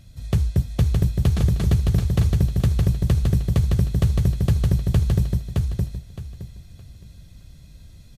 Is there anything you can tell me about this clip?
hip hop 20
sound song loop sample
beat, lied, song